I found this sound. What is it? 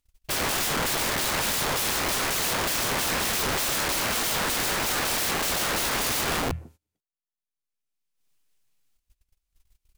Metal Guitar Loops All but number 4 need to be trimmed in this pack. they are all 130 BPM 440 A with the low E dropped to D